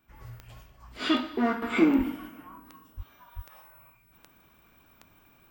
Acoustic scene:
elevator